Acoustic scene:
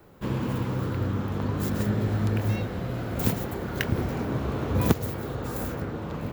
residential area